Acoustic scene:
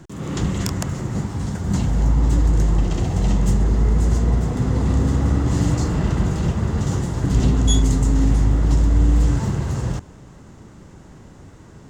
bus